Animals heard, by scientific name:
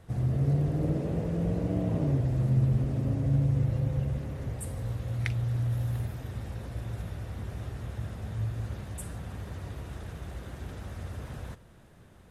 Microcentrum rhombifolium